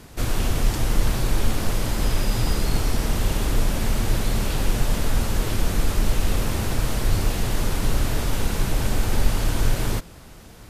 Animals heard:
Black-throated Green Warbler